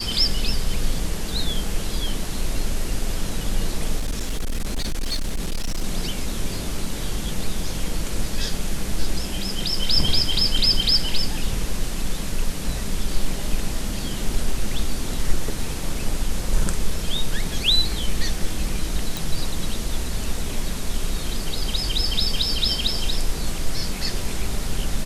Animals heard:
Hawaii Amakihi, Warbling White-eye